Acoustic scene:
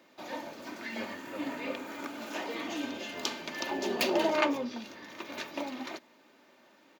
elevator